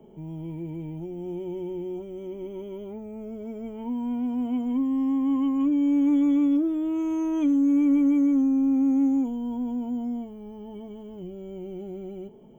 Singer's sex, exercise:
male, scales